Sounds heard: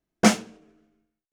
snare drum, drum, percussion, musical instrument, music